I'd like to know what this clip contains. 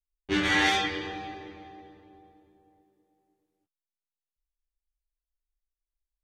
Plucked Remix 01
This is one in a series of remixes of AlienXXX's Contact Mic sample pack.
fx, mic, rubberband, processed, remix, contact